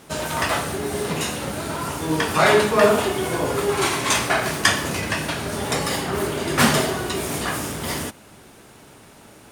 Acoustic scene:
restaurant